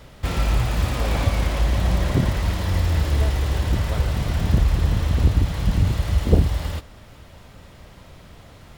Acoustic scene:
street